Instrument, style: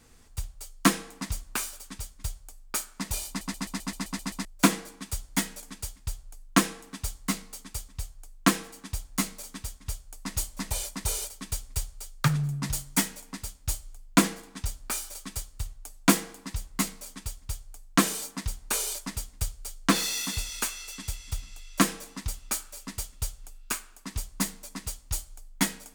drum kit, middleeastern